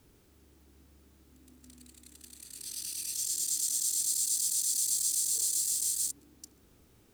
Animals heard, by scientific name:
Gomphocerippus rufus